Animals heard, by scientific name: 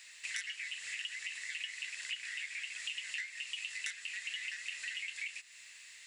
Boana bischoffi, Sphaenorhynchus surdus